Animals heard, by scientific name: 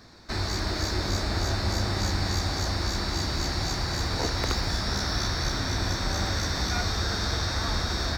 Megatibicen pronotalis